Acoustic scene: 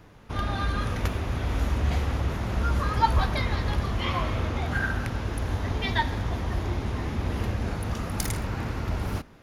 residential area